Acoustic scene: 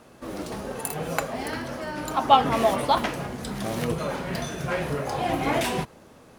restaurant